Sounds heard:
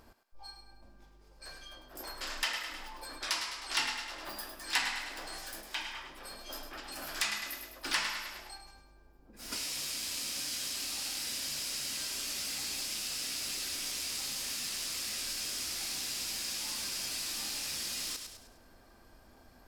door open close, phone ringing, running water